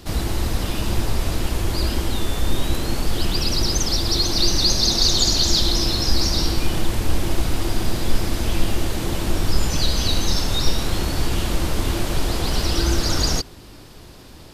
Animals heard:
Chestnut-sided Warbler, Chipping Sparrow, Eastern Wood pewee, Indigo Bunting